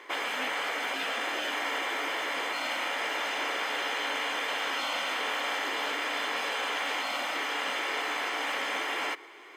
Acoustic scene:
car